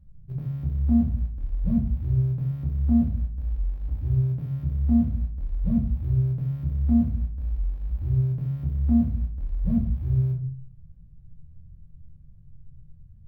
These loops are all with scorpiofunker bass synthesiser and they work well together. They are each 8 bars in length, 120bpm. Some sound a bit retro, almost like a game and some are fat and dirty!
These loops are used in another pack called "thepact" accompanied by a piano, but i thought it would be more useful to people if they wanted the bass only.